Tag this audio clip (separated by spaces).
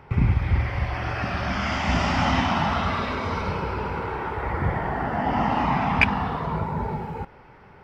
highway traffic car noise